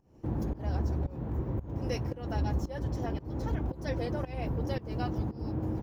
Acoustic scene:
car